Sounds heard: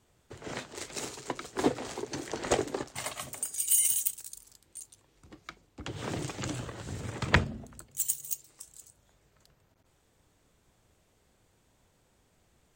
keychain, wardrobe drawer open close